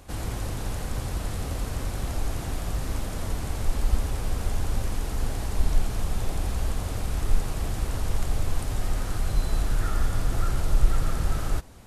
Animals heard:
American Crow, unidentified bird